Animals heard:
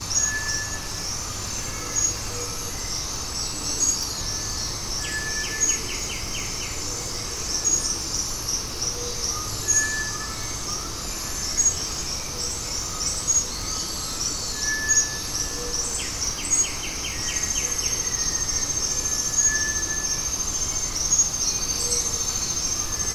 Cinereous Tinamou, Gray-fronted Dove, Hauxwell's Thrush, White-winged Becard